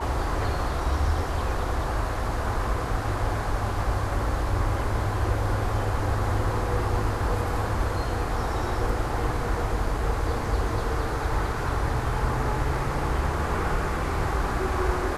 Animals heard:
Eastern Towhee